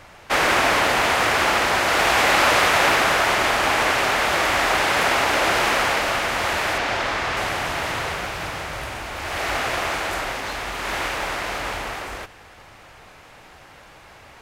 Rain on Corrugated Iron
A stereo field recording of heavy rain showers on a steel framed,galvanized corrugated iron, clad building. A gate high in the entrance clangs with the wind as well. Sony PCM M10.
rain, zinc, tin, galvanized, steel, corrugated-iron, tin-roof, roof, field-recording